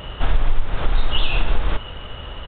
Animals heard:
Red-eyed Vireo